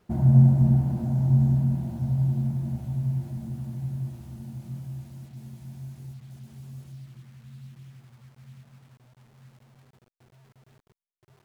Using a recording of a silly sentence I said a few times. First, I layered the sound a few times so as to get rid of any real pauses. Then, I reversed it, inversed it, and added delays, reverb and a pitch shift.